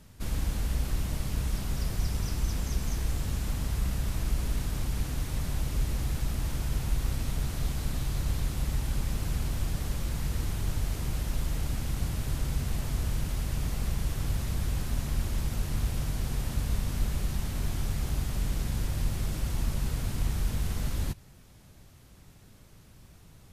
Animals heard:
Blackburnian Warbler, Ovenbird